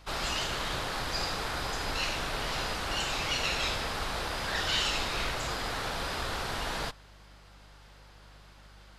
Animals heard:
Crimson-fronted Parakeet